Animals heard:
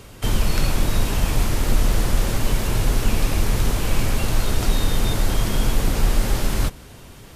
American Robin, Black-capped Chickadee, Hermit Thrush